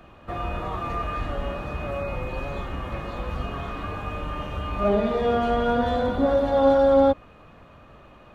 Muezzin or Muazzin - prayer call in Arabic - Jaffa, Israel
Call for prayer in the city of Jaffa, Israel. The muezzin or muazzin is played from loudspeakers in Muslim mosques around the city and can be heard during the day. Recorded with an iPhone.